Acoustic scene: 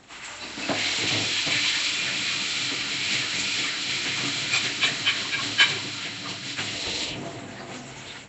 kitchen